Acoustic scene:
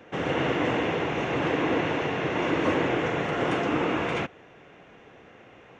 subway